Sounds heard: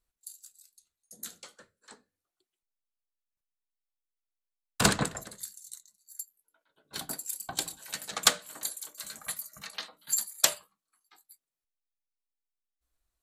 door open close, keychain